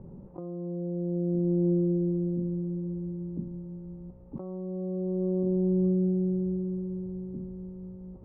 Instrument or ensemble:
electric guitar